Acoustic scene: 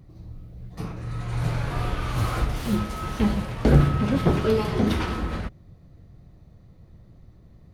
elevator